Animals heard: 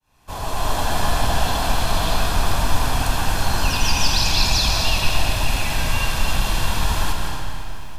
American Robin, Chestnut-sided Warbler, Wood Thrush